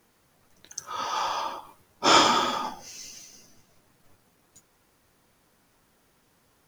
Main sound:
sigh